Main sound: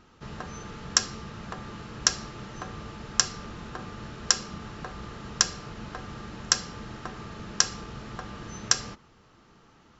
valve